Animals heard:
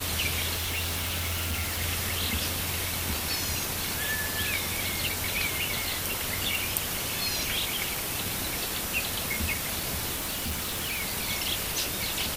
Gray-backed Camaroptera